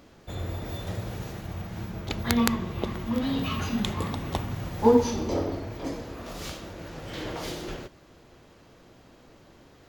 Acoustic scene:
elevator